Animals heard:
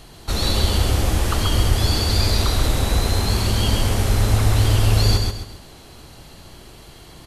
American Goldfinch